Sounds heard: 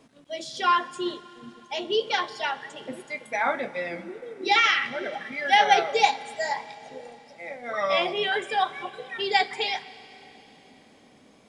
speech, human voice